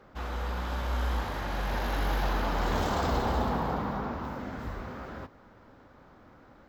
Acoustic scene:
residential area